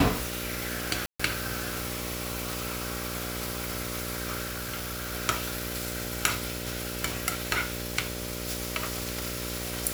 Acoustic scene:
kitchen